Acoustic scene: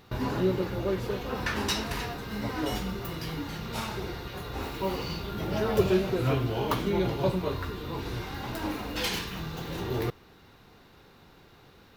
restaurant